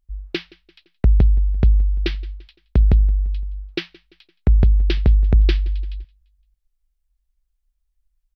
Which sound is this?
Drumloop Lo-fi base 2 - 2 bar - 70 BPM (swing)
Beat with old electronic elements (808)...
70-bpm, 808, beat, drum, drumloop, electro, loop